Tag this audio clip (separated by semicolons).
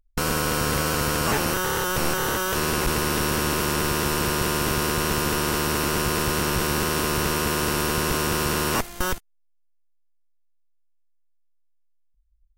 electricity; flash; internal; memory; noise; record